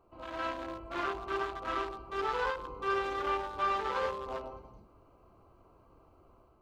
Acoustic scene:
subway station